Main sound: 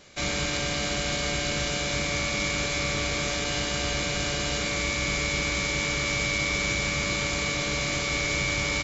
pump